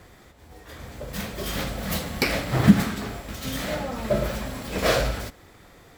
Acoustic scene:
cafe